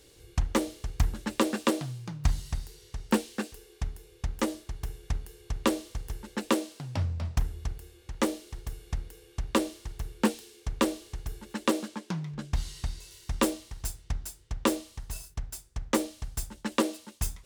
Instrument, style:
drum kit, rock